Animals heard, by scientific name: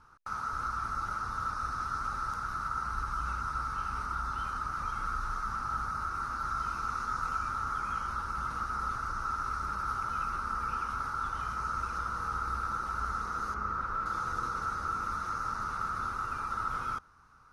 Magicicada septendecim